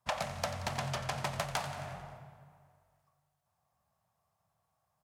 african fill002 bpm130 2bar
african, percussion, loop